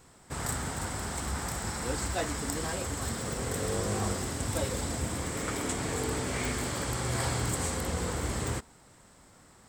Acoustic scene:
street